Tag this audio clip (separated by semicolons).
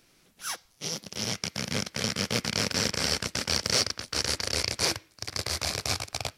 creepy; shoe